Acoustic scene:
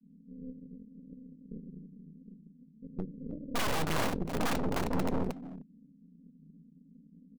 elevator